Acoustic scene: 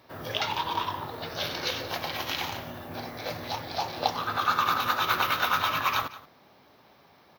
restroom